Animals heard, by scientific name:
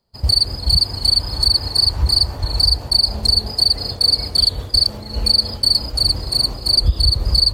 Gryllus campestris